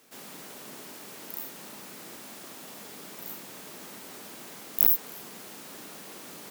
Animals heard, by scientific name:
Isophya clara